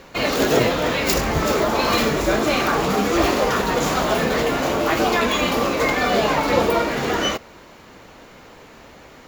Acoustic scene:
crowded indoor